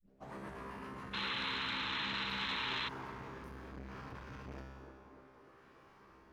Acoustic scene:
street